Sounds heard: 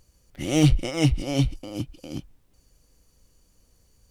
laughter, human voice